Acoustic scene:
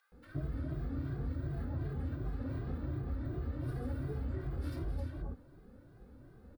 bus